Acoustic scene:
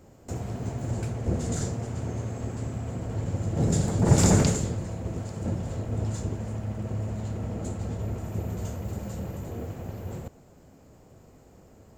bus